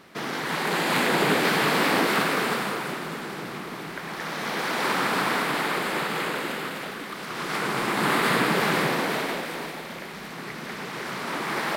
Ocean-waves-binaural-02
Ocean waves
OKM II binaural capsules
ZoomH5
Senheiser MKE600